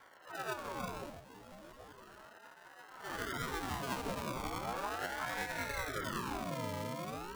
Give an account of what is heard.
Mind Ambient 14
This is the Nord Lead 2, It's my new baby synth, other than the Micron this thing Spits out mad B.O.C. and Cex like strings and tones, these are some MIDI rythms made in FL 8 Beta.
ambient, backdrop, background, electro, glitch, idm, melody, nord, rythm, soundscape